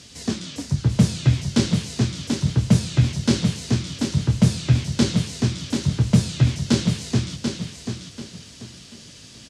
BreakbeatEP-ALLC-140bpm
140 bpm break.